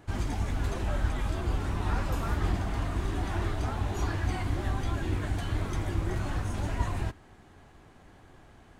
HK Outdoor Restaurant
Mono recording of ambience near a outdoor sea food restaurant in Sai Kung, Hong Kong. It is located very near to the coast, so a little wave sound maybe heard. Recorded on iPod Touch using a capsule mic with iProRecorder Application.